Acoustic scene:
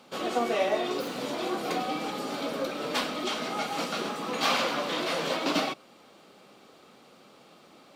cafe